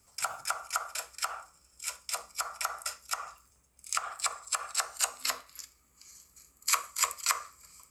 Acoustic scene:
kitchen